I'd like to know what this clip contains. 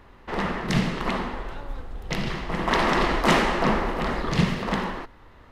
Flamenco classes
Sound coming from open windows in distance about 10m